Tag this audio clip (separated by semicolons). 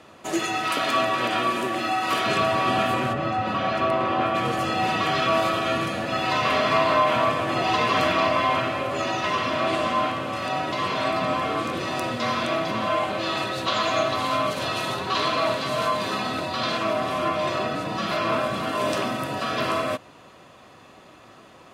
church-bells; ambiance; city; field-recording; south-spain